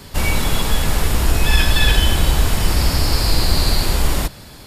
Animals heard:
Blue Jay, Hermit Thrush, Pine Warbler